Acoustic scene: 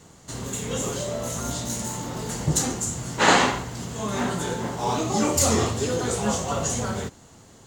cafe